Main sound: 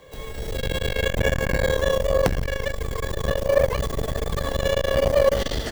mosquito